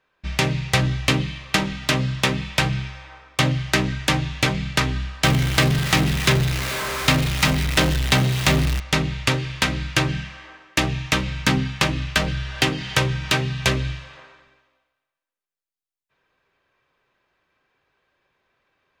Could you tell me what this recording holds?
Deep House in Serum.
Dance, EDM, Electro, House, Techno